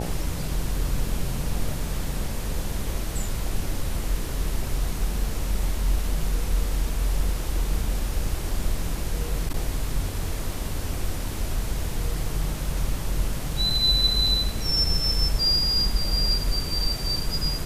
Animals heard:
White-throated Sparrow